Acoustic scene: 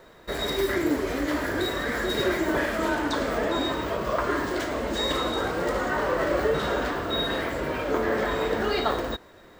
subway station